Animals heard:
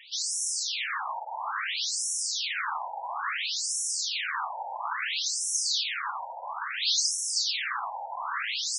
Ovenbird